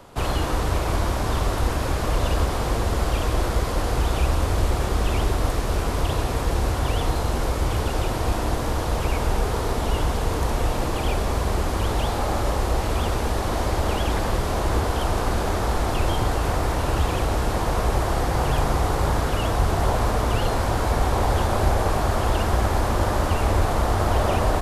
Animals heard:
Red-eyed Vireo